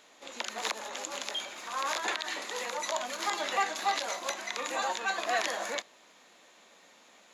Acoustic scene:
crowded indoor